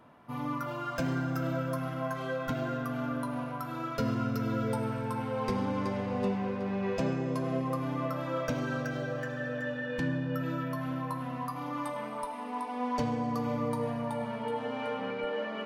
short loops 01 02 2015 1b
made in ableton live 9 lite with use of a Novation Launchkey 49 keyboard
- vst plugins : Alchemy
game loop short music tune intro techno house computer gamemusic gameloop
computer, game, gameloop, gamemusic, house, intro, loop, music, short, techno, tune